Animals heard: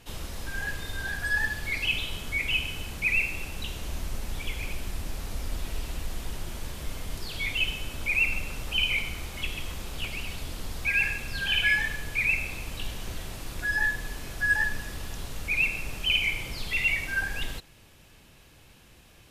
American Robin, Blue Jay, Blue-headed Vireo